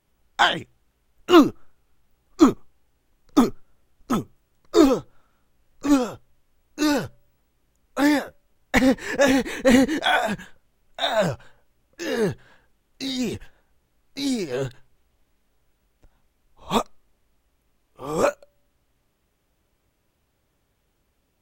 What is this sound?
Grunts - Male
Male, Gay, Grunts